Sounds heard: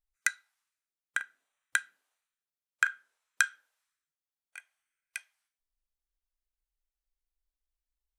tap